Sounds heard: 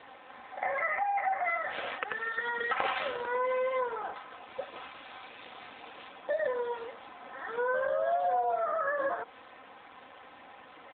dog, domestic animals and pets, animal